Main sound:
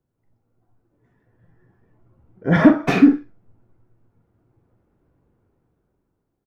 sneeze